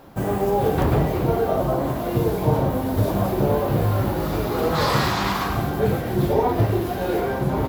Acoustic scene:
cafe